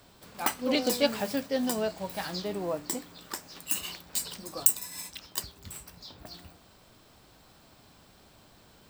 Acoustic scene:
restaurant